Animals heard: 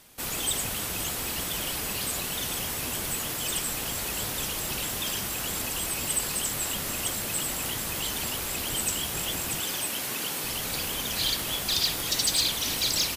Mouse-colored Penduline-Tit, White-browed Sparrow-Weaver